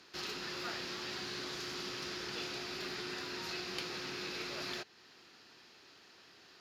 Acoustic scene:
subway